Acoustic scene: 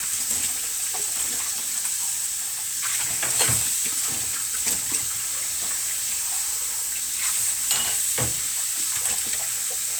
kitchen